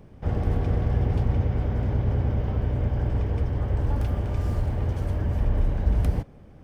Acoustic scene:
bus